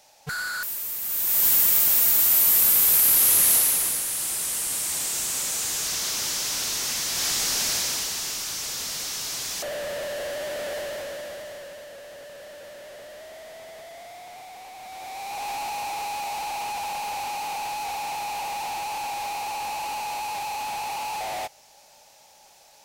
scary, creepy, unsettling synth noises. They may be very effective if matched with a rapid succession of disturbing images.